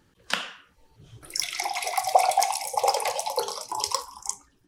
AGUA NO COPO
glass, liquid, water